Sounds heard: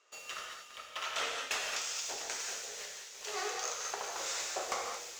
door open close, footsteps